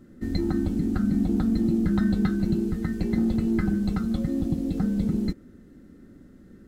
A little "opus" to honor 'Doctors without limitations'. Played on kalimba, baryton drum and own design of string instrument.
Doctors, limitations, without